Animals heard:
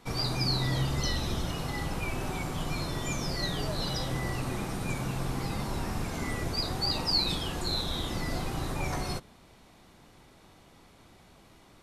Rufous-collared Sparrow, Yellow-backed Oriole